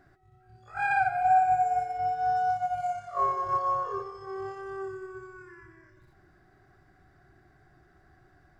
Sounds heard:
dog, domestic animals and pets, animal